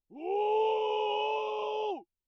Low long scream
Screaming low and loud, showing the appearance of multiphonics in a voice when screaming. Possibly caused by noise resonance in in throat area.
Recorded with Zoom H4n
bawl, bellow, clamor, human, long, low, male, noise, resonance, roar, scream, vocal, voice